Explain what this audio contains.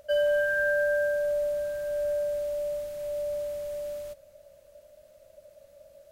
Single strike of a wind chime, note c4